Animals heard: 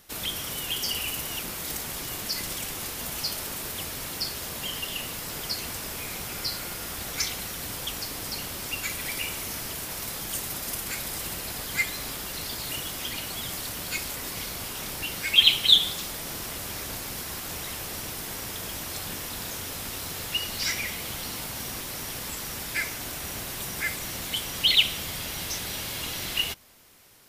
Common Bulbul, Mariqua Sunbird, Scarlet-chested Sunbird, White-bellied Go-away-bird